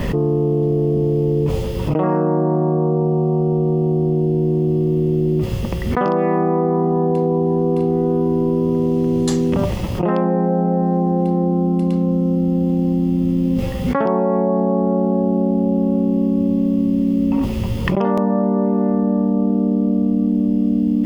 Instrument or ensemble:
electric guitar